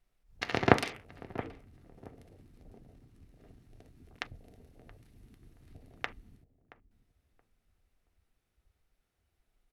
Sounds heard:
crackle